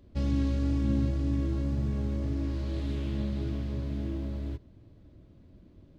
More blurred atmospheric sounds from female vocal recordings.